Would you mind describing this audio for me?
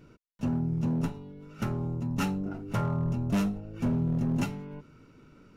Short melody played with a guitar.
Recorded with an Alctron T 51 ST.
{"fr":"Guitare 2","desc":"Une courte mélodie jouée à la guitare.","tags":"guitare acoustique musique instrument"}
instrument, acoustic, guitar, music